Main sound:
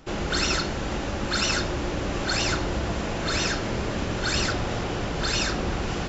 slide rail